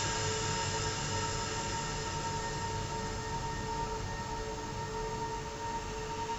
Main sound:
valve